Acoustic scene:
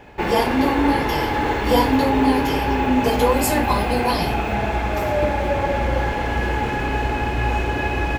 subway